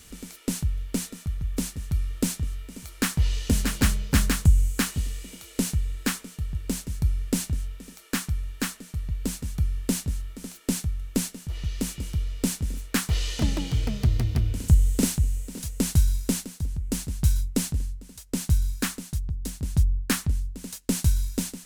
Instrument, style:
drum kit, afrobeat